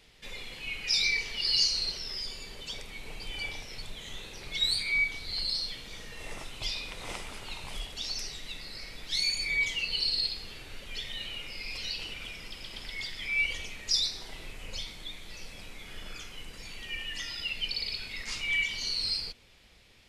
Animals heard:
Apapane, Hawaii Akepa, Hawaii Creeper, Iiwi, Warbling White-eye